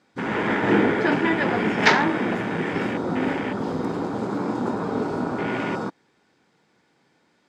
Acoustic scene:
cafe